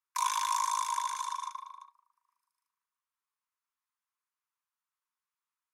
vibraslap large01
Large vibraslap single hit.
latin, percussion, quijada, rattle, special-effect, vibraslap